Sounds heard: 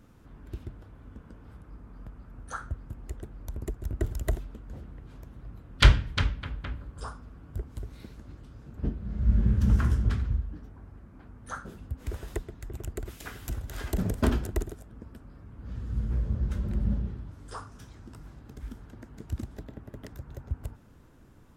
keyboard typing, phone ringing, wardrobe drawer open close